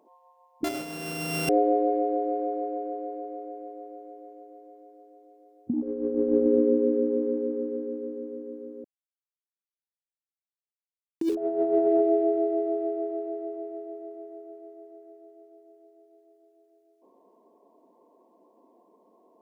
Magic Stars Retro Sparkle
A magic spell or shine sound effect with a retro vibe.